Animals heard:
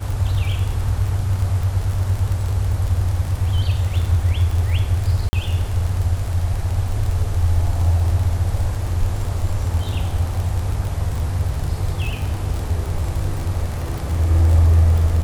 Northern Cardinal, Red-eyed Vireo